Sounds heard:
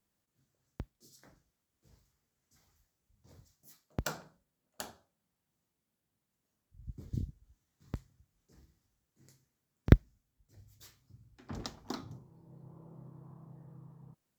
footsteps, light switch, window open close